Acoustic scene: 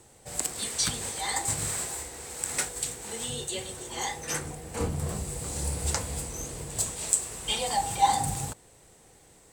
elevator